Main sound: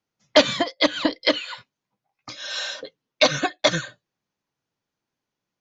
cough